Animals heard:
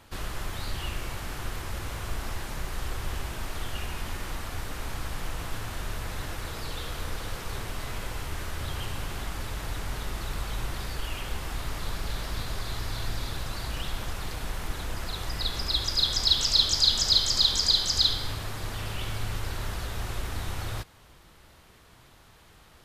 Ovenbird, Red-eyed Vireo